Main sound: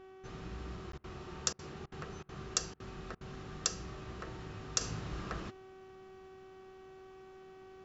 valve